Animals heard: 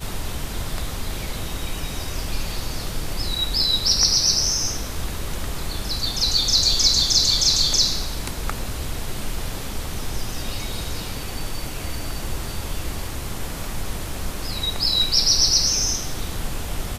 Black-throated Blue Warbler, Chestnut-sided Warbler, Ovenbird, White-throated Sparrow